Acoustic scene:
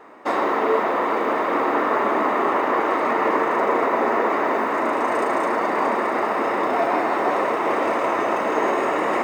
street